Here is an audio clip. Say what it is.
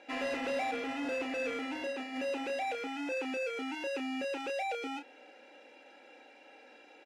"Another Realm" - Short Ethereal Track
Either decision will work. Make sure you link your creations with this music in the comments!
ethereal, futuristic, science-fiction, sci-fi